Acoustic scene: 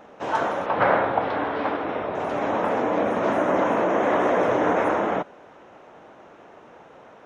crowded indoor